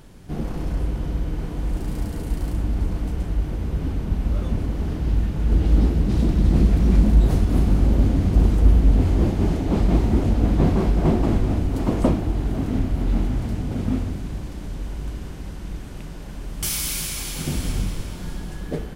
paris subway 01
On the 7 line of the Paris Metro, riding from the Chatelet station to the Sully Morland station, facing a door of the subway car
Recorded on 7 June 2011 with a Zoom H4. No processing.